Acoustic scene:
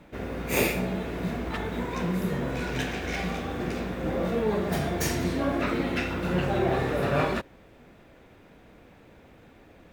cafe